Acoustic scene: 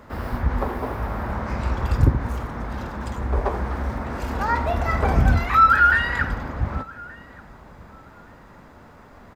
residential area